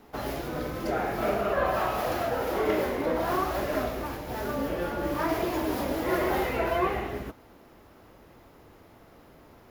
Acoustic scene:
crowded indoor